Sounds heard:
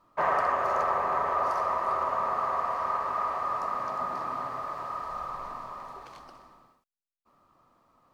train, rail transport, vehicle